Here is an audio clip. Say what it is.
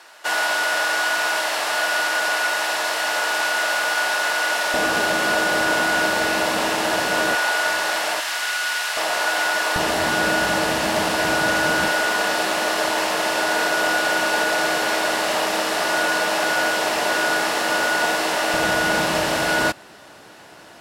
Computer server room
Fan noise from an Avid ISIS raid array
Computer, server-room, server, ambience, noise, raid-array, avid, isis